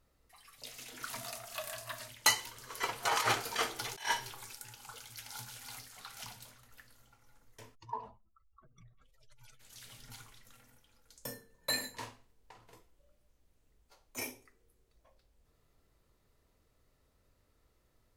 Dish washing in a reverberant kitchen.
The recorder, a Tascam DR100 mkII, was placed at half meter away from the sink.
dishes, kitchen